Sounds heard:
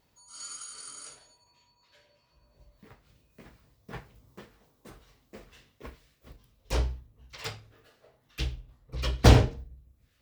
bell ringing, door open close, footsteps